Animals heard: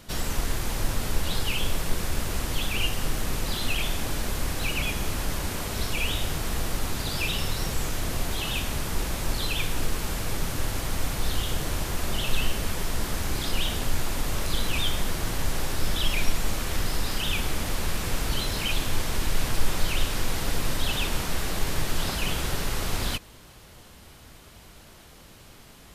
American Redstart, Red-eyed Vireo